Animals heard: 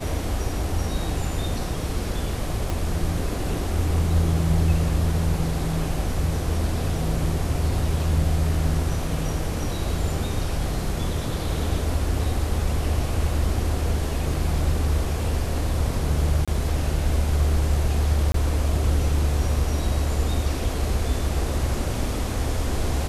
Song Sparrow